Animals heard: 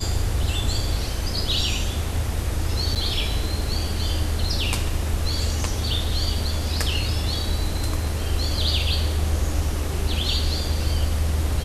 American Goldfinch, Black-capped Chickadee, Eastern Wood-Pewee, Red-eyed Vireo